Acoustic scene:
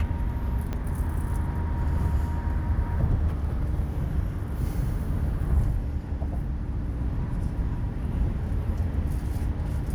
car